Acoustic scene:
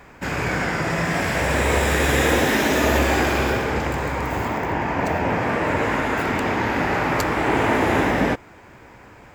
street